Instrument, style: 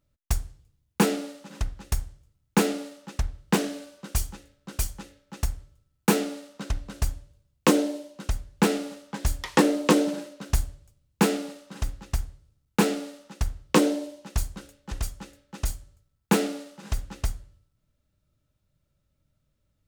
drum kit, hiphop